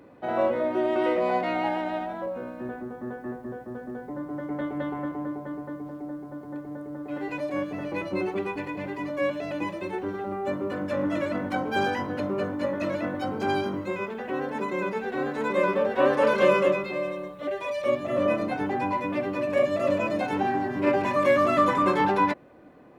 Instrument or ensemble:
accompanied violin